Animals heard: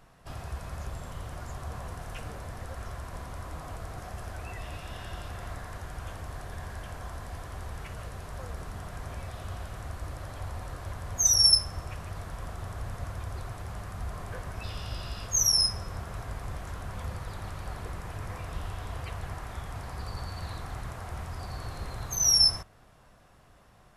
Red-winged Blackbird